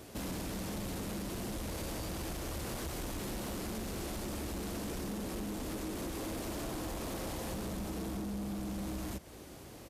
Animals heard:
Black-throated Green Warbler